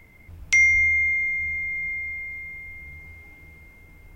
iPhone Text Sound
iPhone text/message sound no vibrate
cell, iphone, mobile, phone, text